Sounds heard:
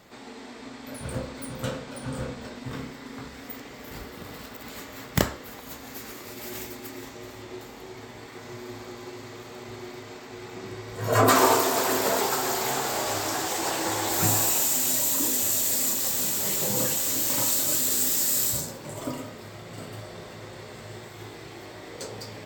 light switch, running water, toilet flushing